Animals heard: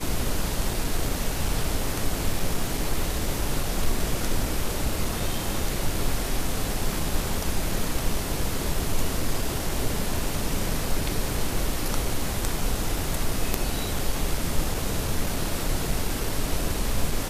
Hermit Thrush